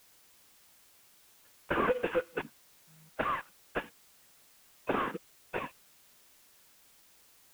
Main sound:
cough